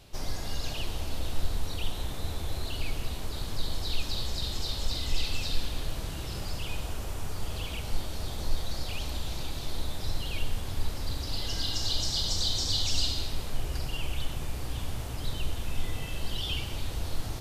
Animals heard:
Black-throated Blue Warbler, Chestnut-sided Warbler, Ovenbird, Red-eyed Vireo, Wood Thrush